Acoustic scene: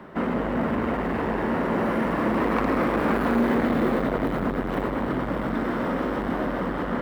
residential area